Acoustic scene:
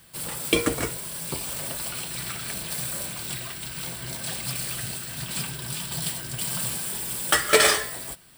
kitchen